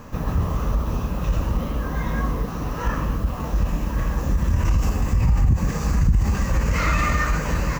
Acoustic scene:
residential area